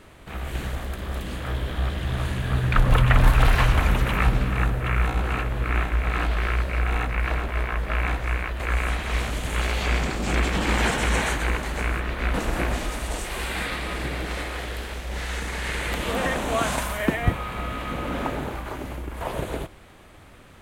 Recording taken at Crystal Mountain ski resort in WA, USA riding up a chair lift using Soundman binaural microphones and an iPhone.
chair-lift, skiing, field-recording, binaural, snowboarding